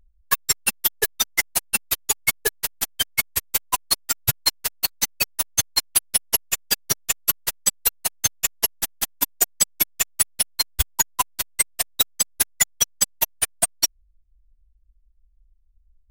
Metallic sound first granulated, then combfiltered, then waveshaped. Very resonant.